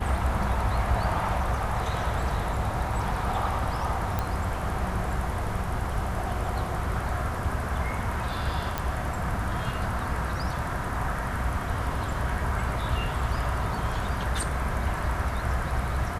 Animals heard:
American Goldfinch, Common Grackle, Red-winged Blackbird